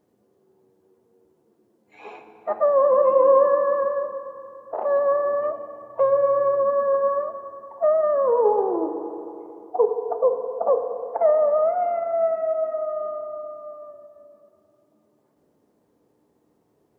Cat speaking on an airplane.